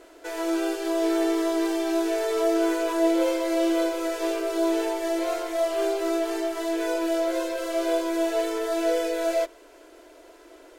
80s synth arpeggio ...
80s synth arpeggio
digital, soundscape, synth, 80s, drone, granular, evolving, analog, waldorf, multisample, multi-sample, experimental, pad, reaktor, electronic, space-pad, ambient, space, arpeggio